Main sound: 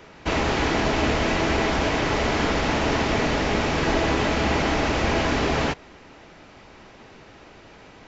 fan